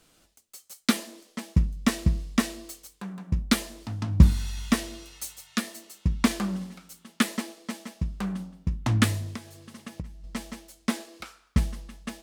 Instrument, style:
drum kit, rock